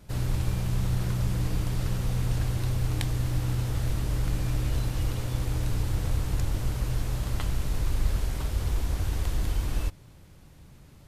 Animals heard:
Hermit Thrush